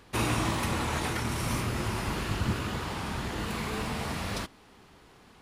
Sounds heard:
bus, motor vehicle (road), vehicle